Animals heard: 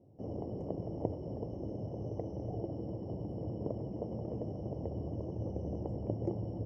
White-eared Ground-Sparrow